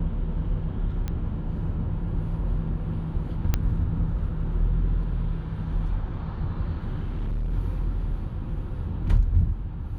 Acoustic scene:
car